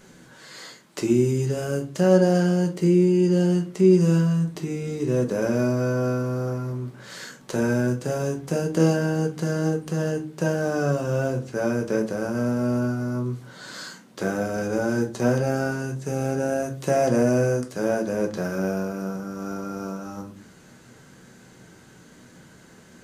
Song 1 from another dream
Recorded on November 26, 2014. This is another recording of my voice that I made right after I woke up from a dream. It is kind of a meloday of a song - I'm not sure if I heard it before or if it's original.
melody, music, chorus, music-box, dream, song